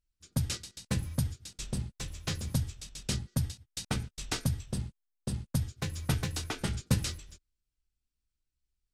dnb 10 BREAK3
Simple Drum and Bass pattern template.